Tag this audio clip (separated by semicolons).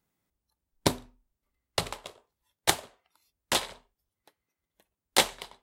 dropped; DVD; floor; ground; Shell